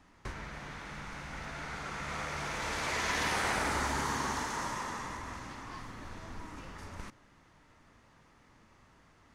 Car passing by